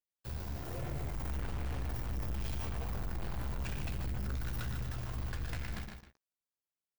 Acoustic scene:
cafe